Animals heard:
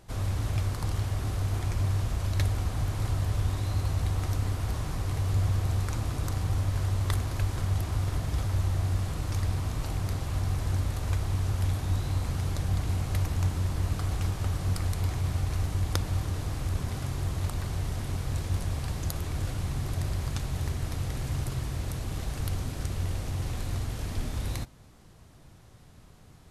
Eastern Wood-Pewee